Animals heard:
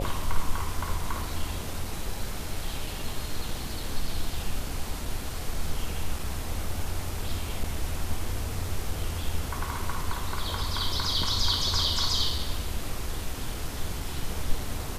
Ovenbird, Red-eyed Vireo, Yellow-bellied Sapsucker